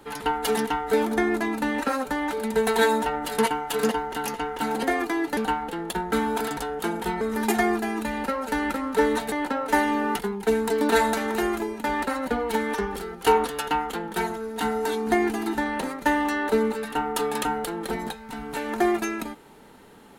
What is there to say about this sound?
balalaika-esque
me playing a small antique 14-string guitar tuned dadgad to make it sound like an ethnic instrument.